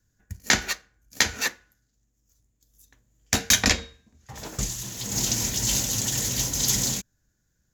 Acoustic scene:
kitchen